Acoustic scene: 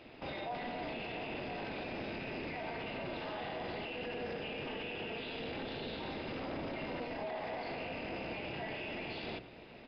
subway station